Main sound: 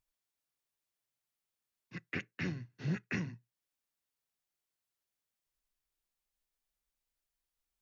throat clearing